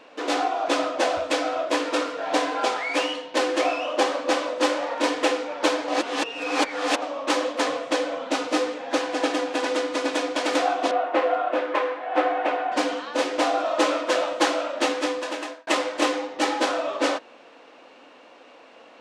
BAtucada
Radio Talk - Stadium - Recording - Soccer - Ambience